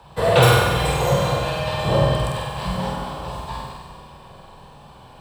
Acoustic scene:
elevator